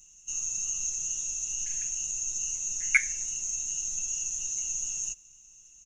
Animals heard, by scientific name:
Leptodactylus podicipinus, Pithecopus azureus